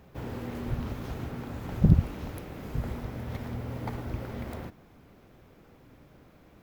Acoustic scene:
residential area